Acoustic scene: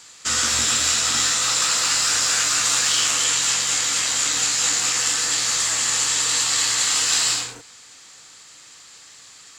restroom